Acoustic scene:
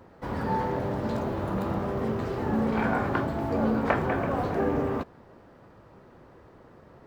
crowded indoor